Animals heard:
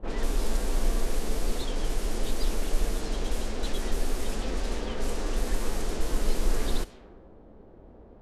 Hawaii Amakihi